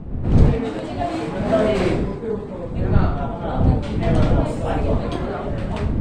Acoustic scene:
restaurant